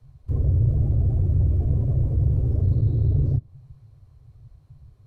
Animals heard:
Song Sparrow